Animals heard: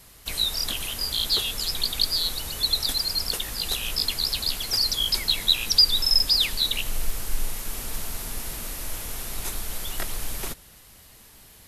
Eurasian Skylark, Japanese Bush Warbler